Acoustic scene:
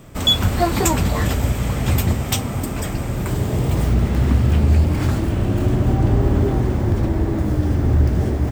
bus